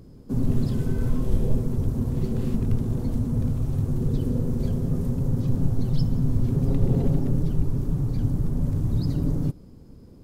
Ambient sound of nature in alley near the village.